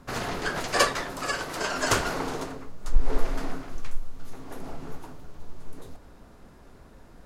Sound of a roll-up garage door opening. The garage is a standard glass roll-up door. Recorded with a Tascam DR-1 with a wind filter. No post-production work was done to the file.